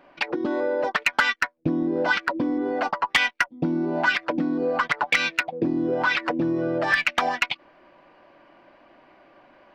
Wah-wah rhythmic riff on stratocaster guitar. Recorded using Line6 Pod XT Live.